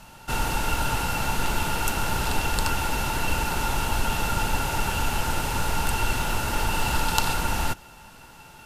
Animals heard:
Red-eyed Vireo